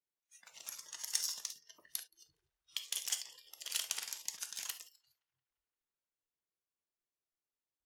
Studio recordings of handling a small metal mechanical device for foley purposes.
Originally used to foley handling sounds of a tattoo machine, but could also be used for guns, surgical instruments etc.
Recorded with an AT-4047/SV large-diaphragm condenser mic.
In this clip, I am handling the device, producing diverse clinks and ratcheting sounds.